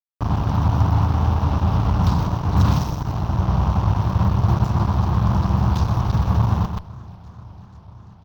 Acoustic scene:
bus